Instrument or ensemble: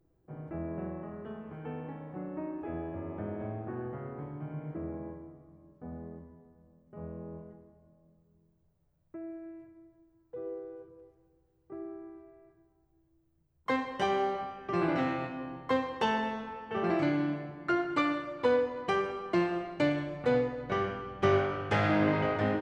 solo piano